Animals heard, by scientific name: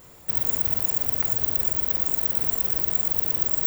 Conocephalus fuscus